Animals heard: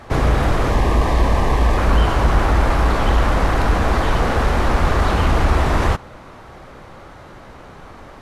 Red-eyed Vireo